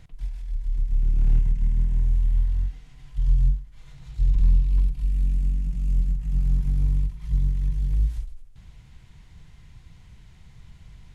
rustle.box-growl 5
recordings of various rustling sounds with a stereo Audio Technica 853A
box, cardboard, low, rustle